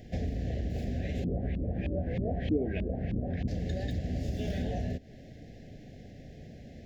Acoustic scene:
restaurant